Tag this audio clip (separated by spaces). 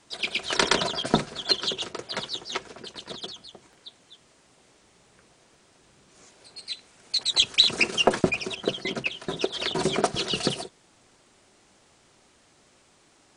bird cheep chick animal box